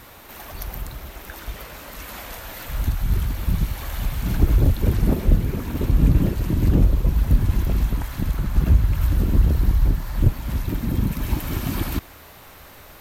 Windy lake, small waves crashing on shore
lake, summer-night-lake, summer, water, windy-lake, Waves